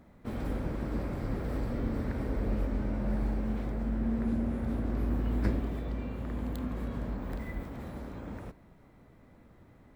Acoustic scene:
residential area